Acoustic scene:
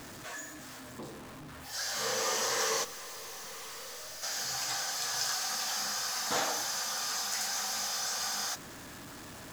restroom